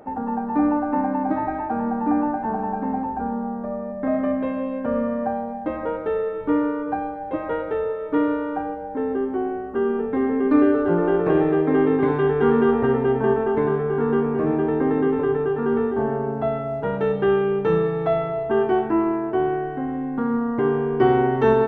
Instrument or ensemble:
solo piano